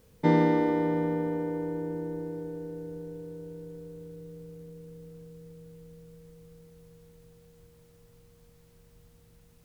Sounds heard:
strum, guitar, plucked string instrument, musical instrument, music